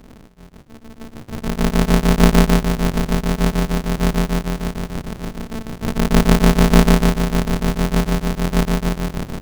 Alien Drone - Deep oscillating bass
Alien Drone ship, oscillating bass frequencies, deep.
alien, bass, creepy, deep, drone, frightening, horror, low, oscillating, rumble, sinister, spooky, suspense, terrifying, terror, thrill